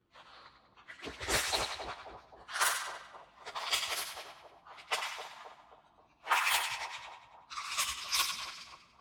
Wet Crunching 3
Wet crunching sounds of a bell pepper. Could be used for a zombie eating brains, or maybe some fast growing vines in a cave. Or perhaps stepping on some wet earth. Slightly echo room. Endless opportunities.
Recorded on a Blue Yeti Microphone. Background noise removal.
apple, bell, bite, chew, crunch, eat, grow, interior, munch, pepper, vines, wet, zombie